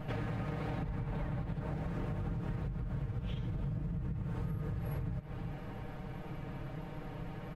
date: 2011, 30th Dec.
time: 11:00 AM
gear: Zoom H4 + Rycote MINI Windjammer
place: Castellammare del Golfo (Trapani)
description: Recording of the passage of people and small vehicles on the dock of the port of Castellammare. Registration is very windy and in the foreground you can hear the sound of small boats go by. Vehicles of sea and land are mixed together.
Trapani, Castellammare-del-golfo, wind, harbor, people-speaking, boats, rural, marina